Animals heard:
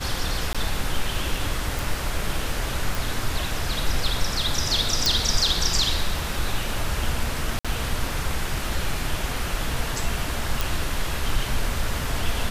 Ovenbird, Red-eyed Vireo